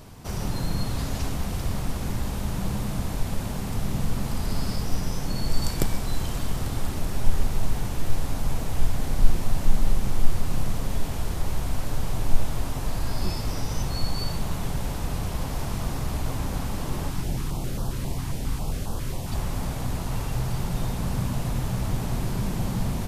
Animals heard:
Black-throated Green Warbler, Hermit Thrush